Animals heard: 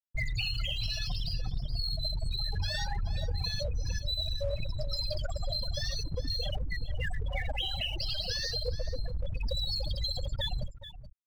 Gray-backed Camaroptera